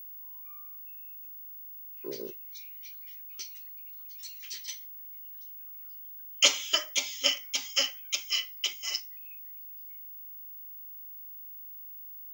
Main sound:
cough